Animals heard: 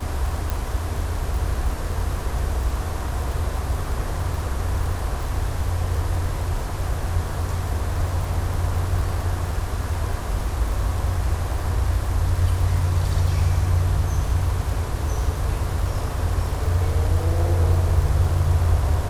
unidentified bird